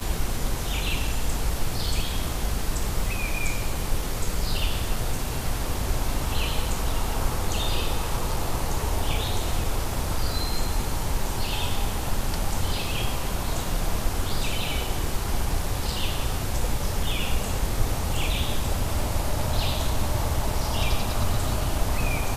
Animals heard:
Broad-winged Hawk, Red-eyed Vireo, Unknown, Unknown Mammal